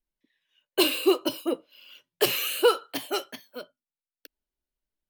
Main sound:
cough